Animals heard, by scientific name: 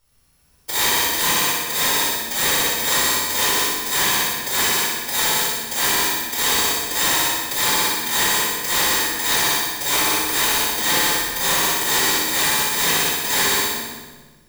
Ephippiger diurnus